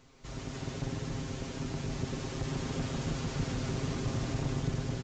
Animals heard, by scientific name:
Phaneroptera nana